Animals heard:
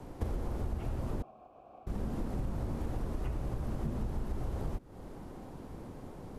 Common Grackle